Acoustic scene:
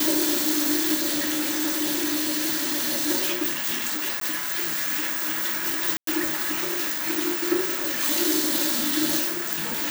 restroom